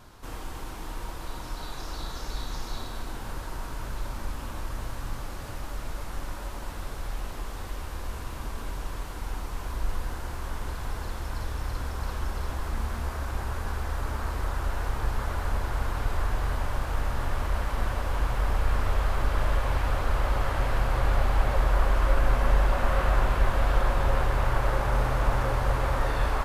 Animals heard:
Blue Jay, Ovenbird